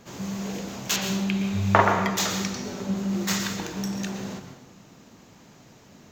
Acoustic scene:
restaurant